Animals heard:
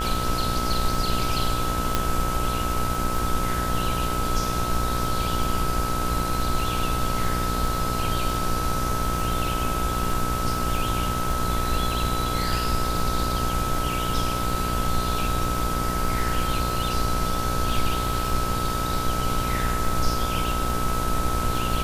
Black-throated Blue Warbler, Chestnut-sided Warbler, Ovenbird, Red-eyed Vireo, Winter Wren